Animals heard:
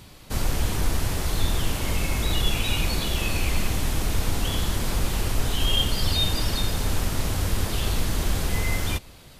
American Robin, Blue-headed Vireo, Hermit Thrush